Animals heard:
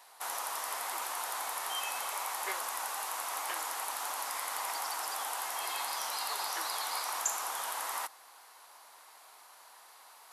Common Yellowthroat, Eastern Kingbird, Northern Cardinal, Wood Thrush